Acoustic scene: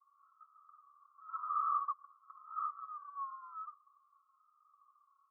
park